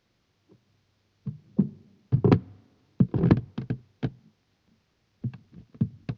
Contact Stair Creak 1
Creaks and groans. Muffled with a bit of crunch from microphones
Microphone: 2 x cDucer contact mic's in stereo
Wood, France, Noirlac-Abbey, Muffled, Groans